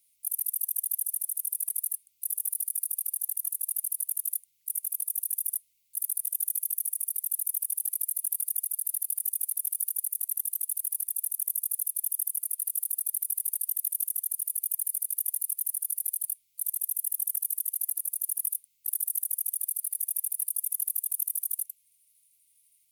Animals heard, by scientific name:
Tettigonia viridissima